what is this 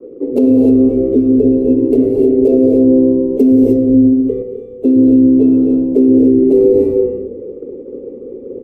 Amateur Ukulele Music Loop
I once played an uke
It sounded okay
I just had to look
At the chords on a page.
This is a calm background melody performed on a ukulele, cut to a seamless loop.
background-music, cheerful, cute, easy, gapless, happy, instrument, listening, loop, music, seamless, simple, small, tiny, uke, ukulele